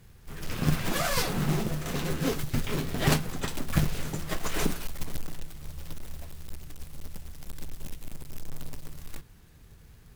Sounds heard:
zipper (clothing), domestic sounds and home sounds